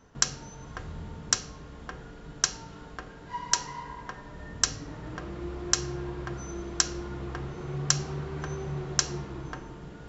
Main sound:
valve